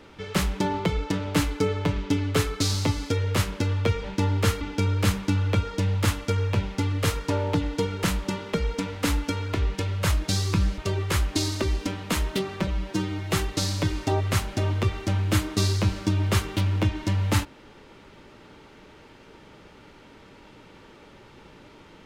"sheltered " electronic loop.
Synths;Ableton live,Massive,Silenth1-
bass, beat, club, dance, drum, electronic, house, kick, loop, original, pad, sounds, soundtrack, synth, techno, track, trance